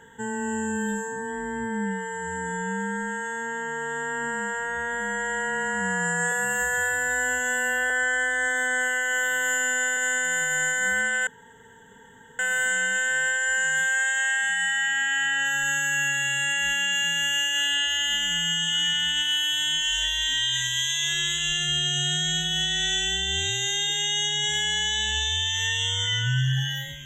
When I heard a cat yelling angrily, I wondered how it would sound if you replayed the cat in slow motion. So I created a synthetic cat's warning yelling and slowed it down a couple of times.